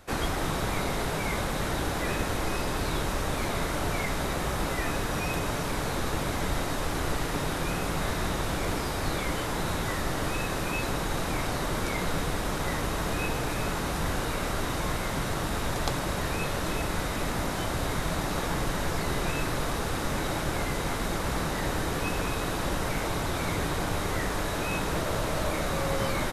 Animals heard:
Yellow-backed Oriole